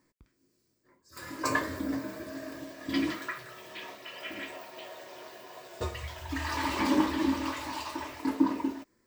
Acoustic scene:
restroom